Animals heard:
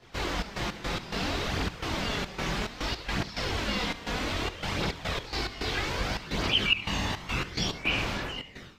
African Paradise-Flycatcher, Common Bulbul